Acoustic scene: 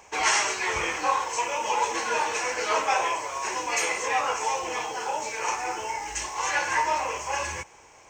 crowded indoor